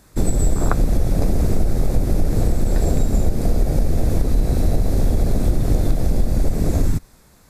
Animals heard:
Black-and-white Warbler, Golden-crowned Kinglet, White-throated Sparrow